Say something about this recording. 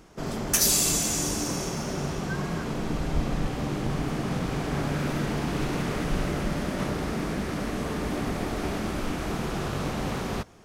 One more train entering a station. Good stereo image and definition. Zoom h2 record
stereo, machine, station, train, ambient